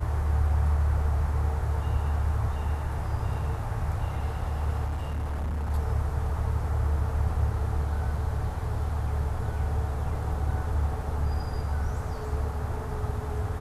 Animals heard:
Blue Jay, Brown-headed Cowbird